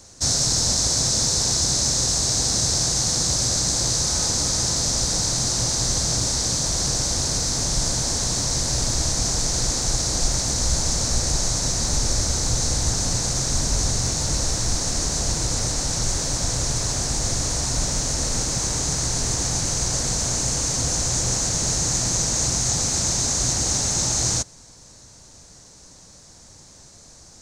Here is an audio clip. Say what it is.
An evening on the IU campus. The ever present A/C's are running behind the sound of insects in the trees. Recorded with my Sony MZ-N707 MD and Sony ECM-MS907 Mic.